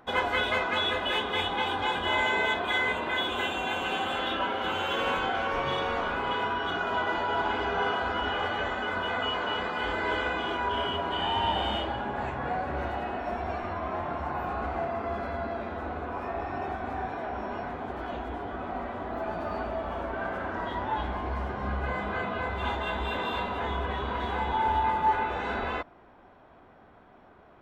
Downtown traffic and crowd noises
The sounds of traffic, honking, cheering, and groups of people shouting. Taken from my window in downtown Seattle right after the Seahawks won the 2014 Super Bowl.
Mic used: Blue Yeti (USB condenser mic, cardioid pickup pattern).
ambiance, busy, cars, cheering, city, crowd, downtown, field-recording, honking, loud, noise, noisy, party, people, rowdy, Seattle, street, Super-Bowl, traffic, urban